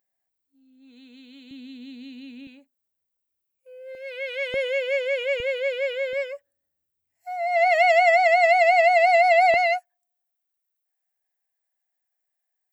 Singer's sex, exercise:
female, long tones